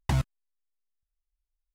Synth Bass 024
A collection of Samples, sampled from the Nord Lead.